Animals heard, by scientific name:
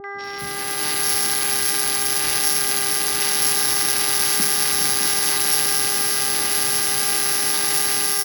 Psaltoda claripennis